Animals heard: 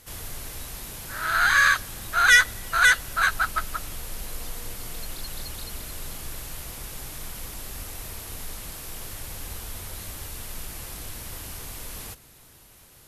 Erckel's Francolin, Hawaii Amakihi